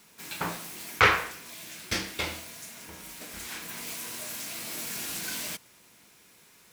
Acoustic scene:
restroom